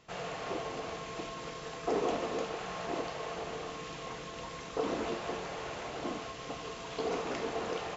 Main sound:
pump